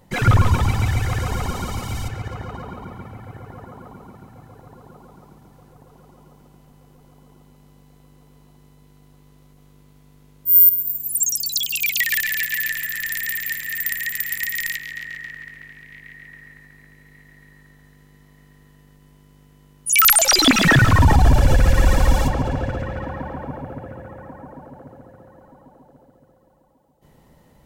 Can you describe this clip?
Roland JP8000 sound effect
A jp8000 sound effect